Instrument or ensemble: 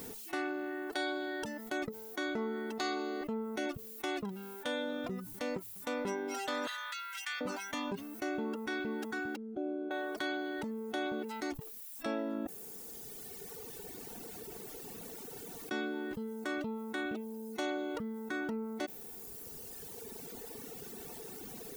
acoustic guitar